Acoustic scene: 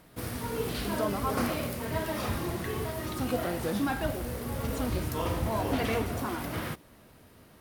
restaurant